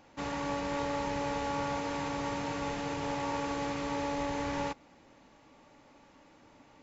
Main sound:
fan